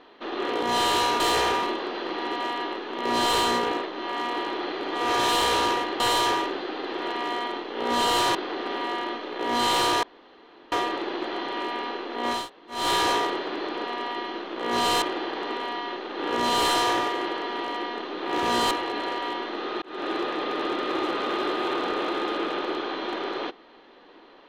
The characteristic sound of a large surveillance radar.
radar, navigation, surveillance